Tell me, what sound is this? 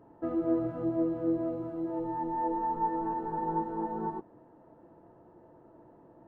getting to the winery
ambiance, ambience, atmos, atmosphere, but, light, winery